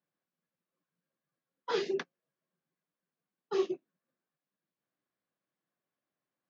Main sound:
sneeze